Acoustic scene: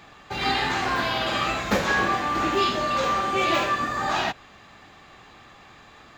cafe